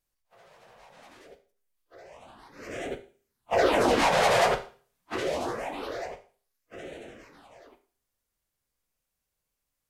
CUT Silence
"Paysage sonore" Boomerang
- Industrial; Spatial.
- Turbines...
^v^v^v^v^v^v^
Jam Under My Own Steam
Atmospheric, Boomerang, Crescendo, Soundscape